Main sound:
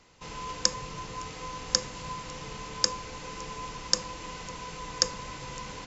valve